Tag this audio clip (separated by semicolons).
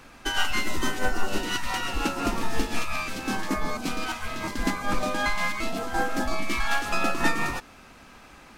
betaeight; modulated; mutated; phasor; reverse